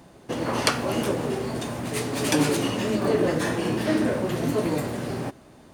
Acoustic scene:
restaurant